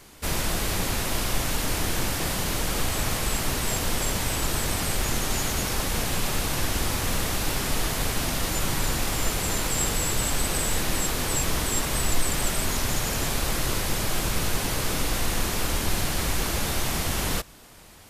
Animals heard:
Golden-crowned Kinglet